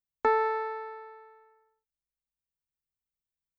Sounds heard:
piano, keyboard (musical), musical instrument, music